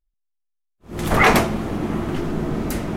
Fridge door open
door, open